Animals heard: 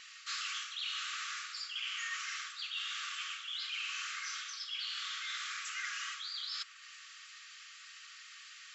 Black-capped Chickadee, Red-eyed Vireo, White-breasted Nuthatch